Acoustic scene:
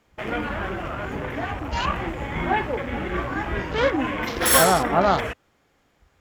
restaurant